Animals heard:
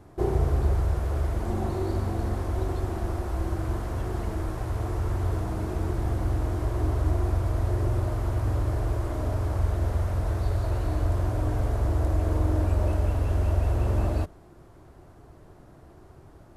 unidentified bird